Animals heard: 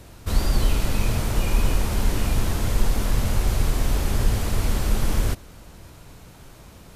American Robin, Eastern Wood pewee